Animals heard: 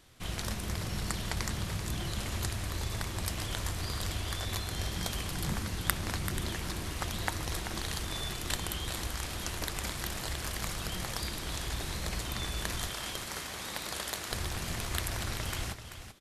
Black-capped Chickadee, Eastern Wood-Pewee, Red-eyed Vireo